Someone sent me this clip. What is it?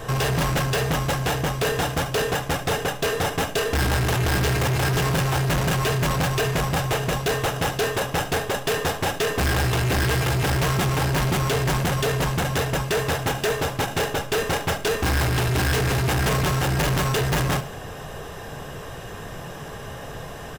Slower version of the other two bitcrushed breaks.